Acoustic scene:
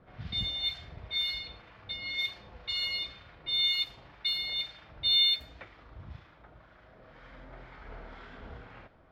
residential area